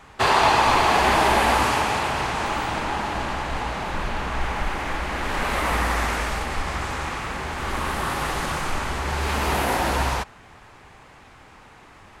Street noise cars and a tram
A field recording in Leipzig/Germany.
Some cars drive on a wet street and a tram drives from left to the right.
Street-noise, cars, field-recording, tram